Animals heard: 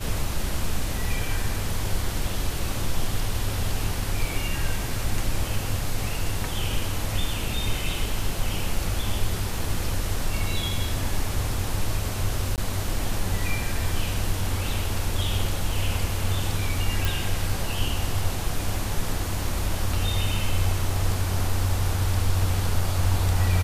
Scarlet Tanager, Wood Thrush